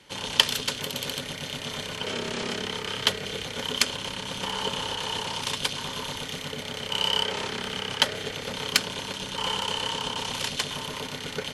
The sound of a dishwasher dial turning as it nears the end of its cycle.
Dishwasher, Rhythmic, Machine, Dial, Automatic